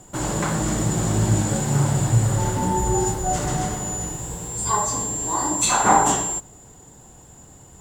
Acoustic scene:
elevator